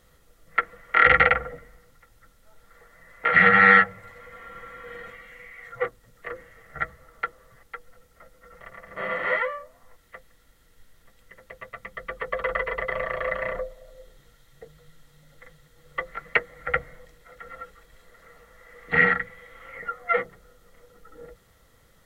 Bob Ulrich trees creaking
A very clean recording of tree branches rubbing together. Because they were recorded using a contact mic, there is no wind noise mucking things up.
Posted by permission of the recordist, Bob Ulrich.
creaking, wood, creak, trees, spooky, rubbing